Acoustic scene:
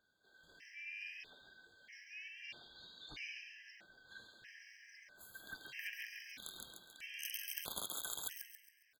park